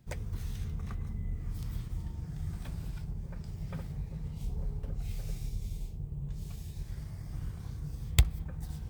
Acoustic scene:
car